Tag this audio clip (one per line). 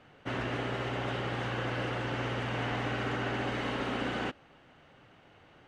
field-recording
construction